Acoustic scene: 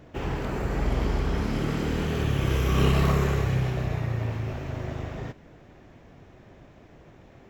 street